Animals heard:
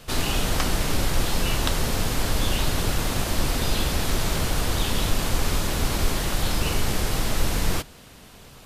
Red-eyed Vireo